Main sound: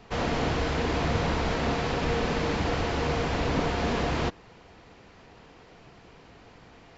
fan